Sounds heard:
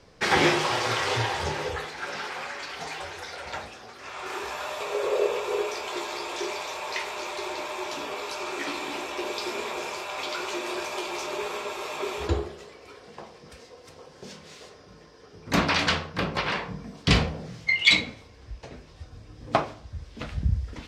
door open close, footsteps, running water, toilet flushing